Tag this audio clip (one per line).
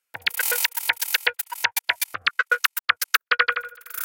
loop
drumloop
beat
dance
electro
electronic
rhythmic
granular
120BPM